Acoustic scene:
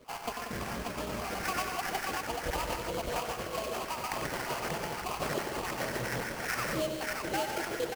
cafe